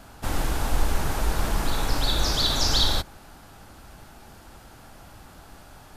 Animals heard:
Ovenbird